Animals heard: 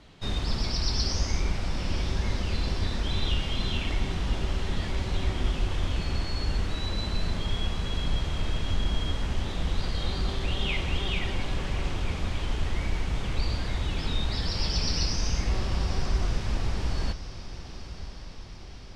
Black-throated Blue Warbler, Eastern Wood pewee, Red Squirrel, Rose-breasted Grosbeak, Veery, White-throated Sparrow